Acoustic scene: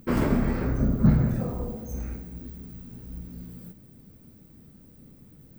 elevator